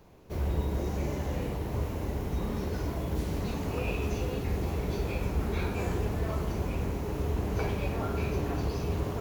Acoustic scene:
subway station